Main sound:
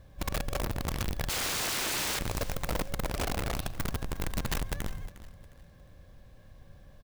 mosquito